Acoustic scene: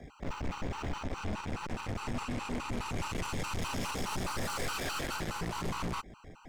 street